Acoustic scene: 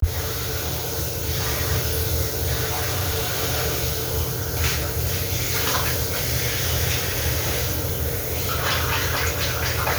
restroom